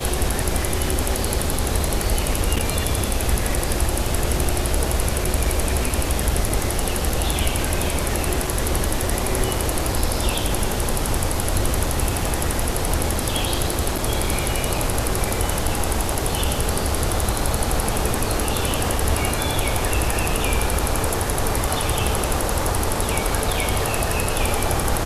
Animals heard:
Baltimore Oriole, Red-eyed Vireo